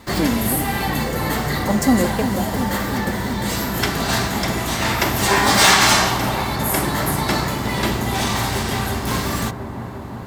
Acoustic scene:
restaurant